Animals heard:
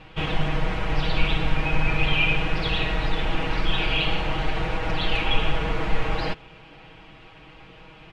Red-eyed Vireo, Tufted Titmouse